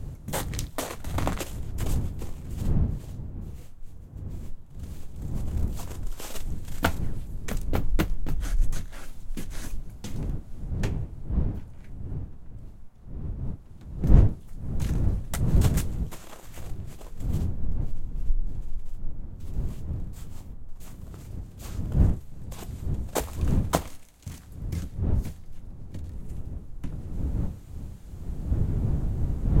Floor walking
floor, footsteps, Walking